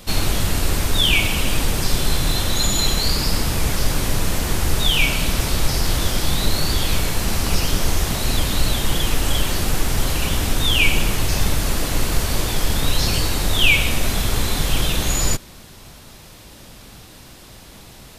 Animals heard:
Black-capped Chickadee, Black-throated Blue Warbler, Eastern Wood pewee, Ovenbird, Red-eyed Vireo, Veery